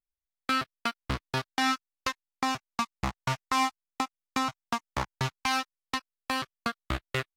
Groove 5-Audio
Made in Ableton with various synths and effects. groove synth fat layer beat phat 124bpm
5, clean, club, dance, groove, hard, loop, loud, pearcing